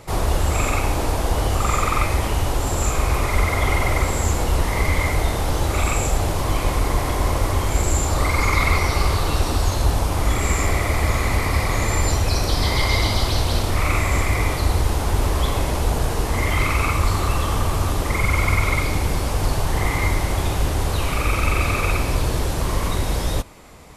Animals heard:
Cedar Waxwing, Northern Waterthrush